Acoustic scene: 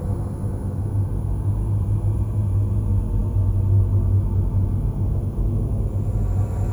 elevator